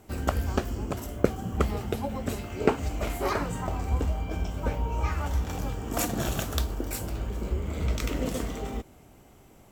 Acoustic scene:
park